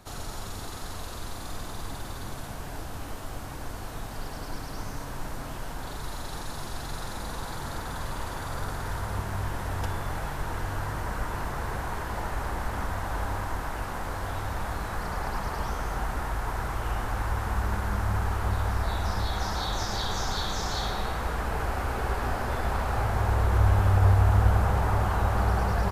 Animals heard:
Black-throated Blue Warbler, Ovenbird, Red Squirrel